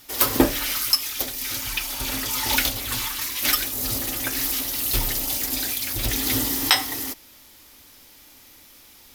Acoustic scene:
kitchen